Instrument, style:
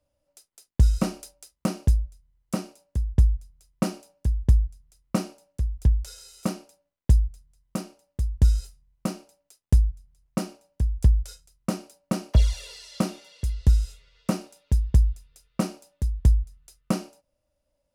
drum kit, rock